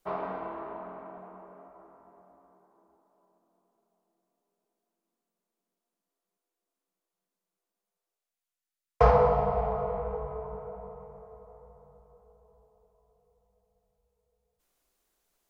Sample made in april 2018, during participatory art workshops of field-recording and sound design at La Passerelle library Le Trait d'Union youth center, France.
Sample 1
Cash register with multiple delays.
Sample 2
Piece on drum with slow audio.
Sample 3
Ride cymbal with reverb.
Sample 4
Torn paper with bitcrushing.
Sample 5
Trash bin percussion with reverb.
Sample 6
Quantized trash bin rythm.
Sample 7
Percussion on metal and shimmer
Landscape 1
Morning view from the banks of the Saone, around Trévoux bridge, France.
Landscape 2
Afternoon carnival scene in Reyrieux, France.
cinematic, reverb, percs, processed